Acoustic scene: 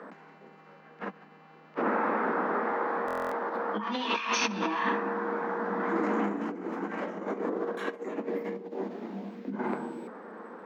elevator